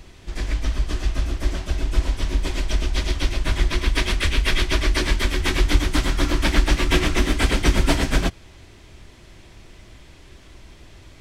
A stereo field recording of a narrow gauge steam train starting off uphill and it picks up speed as it gets closer. Recorded on a bend on the Ffestiniog Railway with a Zoom H2 on-board rear mics.